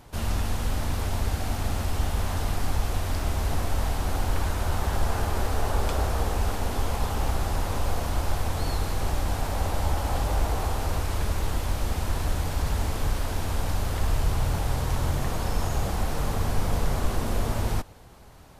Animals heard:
Eastern Wood pewee